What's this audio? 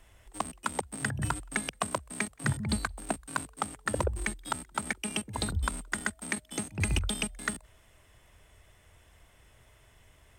synthesizer processed samples